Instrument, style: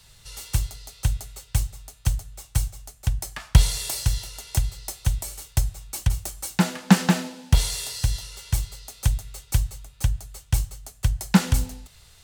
drum kit, rock